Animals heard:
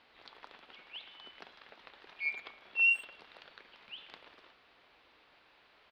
Iiwi